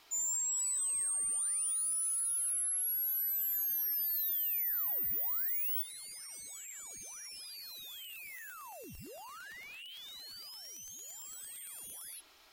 UFO Turbine
Loading an alien craft.
aircraft, alien, charge, craft, energy, load, noize, power, propulsion, turbine, ufo